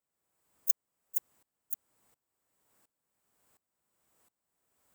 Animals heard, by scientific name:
Eupholidoptera smyrnensis